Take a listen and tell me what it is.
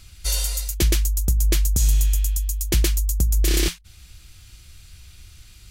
Loop created with 808 and 909 drum sounds in voyetra record producer. 125 beats per minute.